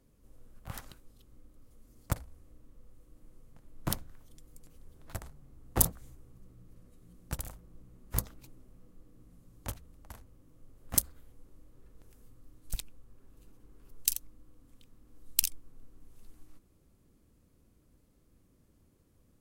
Cutter picking up, juggle.
playing around with cutter. Picking up, jugling